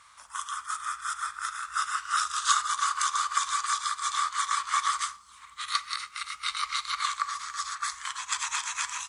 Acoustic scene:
restroom